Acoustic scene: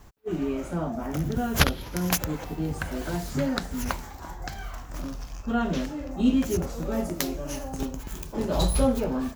crowded indoor